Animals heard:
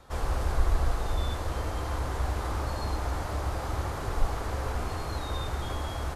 Black-capped Chickadee